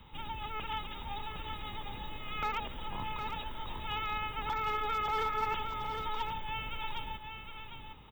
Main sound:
mosquito